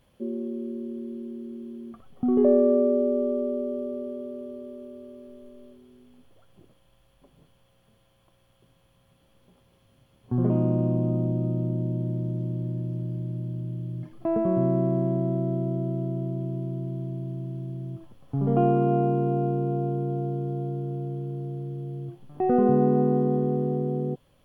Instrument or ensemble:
electric guitar